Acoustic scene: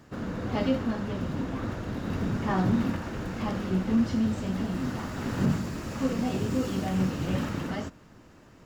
bus